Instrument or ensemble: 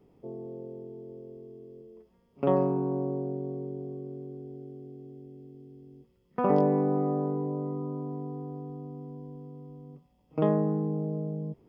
electric guitar